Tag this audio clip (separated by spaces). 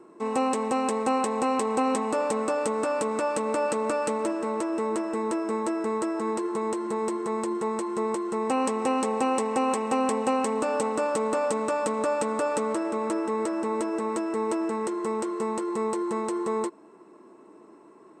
loop string